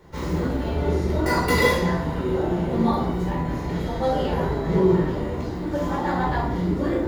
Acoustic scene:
cafe